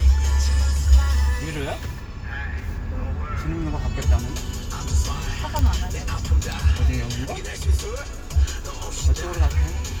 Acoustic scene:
car